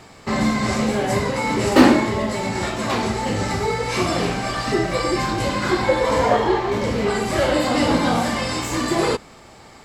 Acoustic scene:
cafe